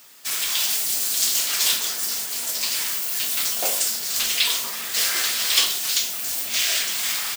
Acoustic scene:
restroom